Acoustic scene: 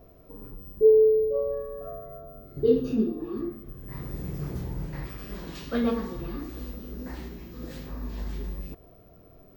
elevator